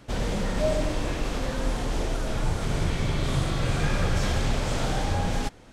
Recordings from "Prater" in vienna.